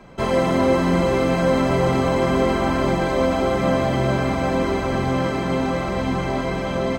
Made from synthetic and natural sounds. Vocal mixed with orchestral sounds.